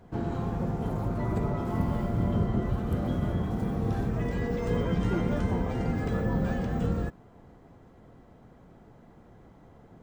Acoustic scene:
subway